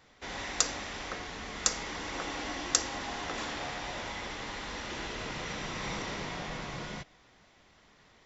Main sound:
valve